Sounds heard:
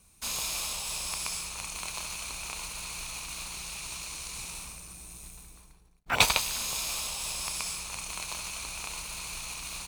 hiss, water